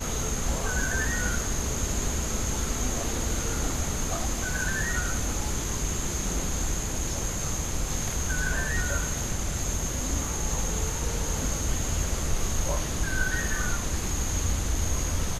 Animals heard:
Long-tailed Manakin